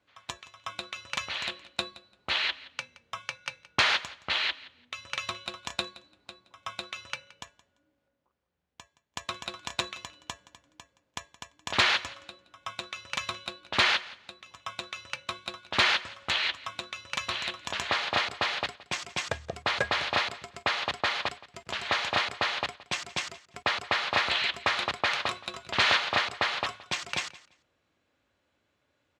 BZH Trumpet Buildup02
Break pattern created from sampled and processed extended trumpet techniques. Blowing, valve noise, tapping etc. Was cut up and edited using Max/MSP and Reaktor. Materials from a larger work called "Break Zero Hue"